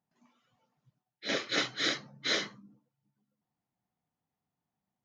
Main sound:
sniff